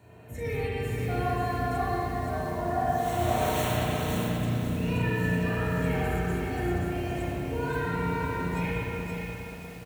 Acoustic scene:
car